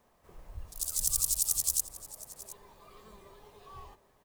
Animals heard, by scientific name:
Chorthippus binotatus